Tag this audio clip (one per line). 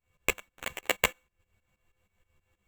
0
cigarrete
lighter
natural
sounds
vol